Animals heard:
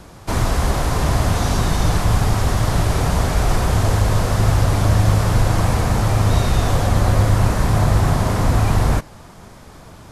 Gray Catbird